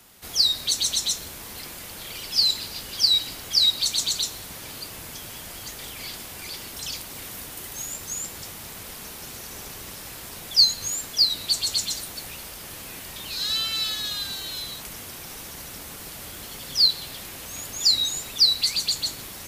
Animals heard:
Rattling Cisticola, Red-cheeked Cordonbleu